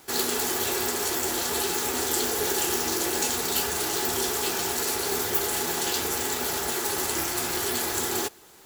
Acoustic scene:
restroom